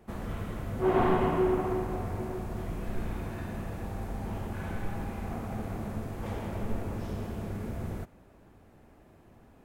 Room Tone Centro Cultura Galapagar
Centro, Cultura, Galapagar, Indistria, Room, Tone